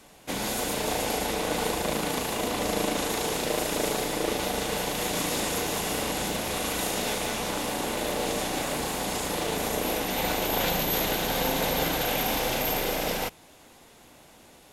EC-135-Idle-To-Takeoff
A recording of a starting Eurocopter EC-135. Distance ca. 20m. Due to noisy surroundings I could only use the sound starting from idle to takeoff.
Recorded with the stereo mic of my H6-Zoom, handheld.
heli, helicopter, flying, eurocopter, takeoff